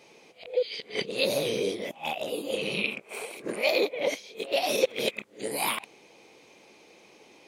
zombie sounds
sound, effects, or, zombie